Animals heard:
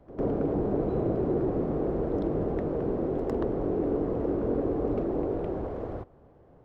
American Robin